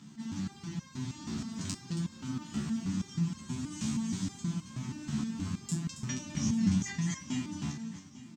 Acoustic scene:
car